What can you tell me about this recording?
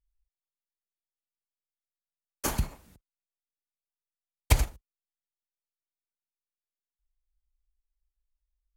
Dropping Plastic Brick in Grit
Recording of me dropping a heavy plastic brick into grit.
Low thud and slight grit displacement.
Recorded with a Zoom H4N Pro field recorder.
Corrective Eq performed.
This could be used for the action the sound suggests. I also used it to represent someone dropping a moderately heavy object on sand.
low-thud, grit, beach, brick, fall, thud, dropping, impact, plastic-brick, heavy, hit, falling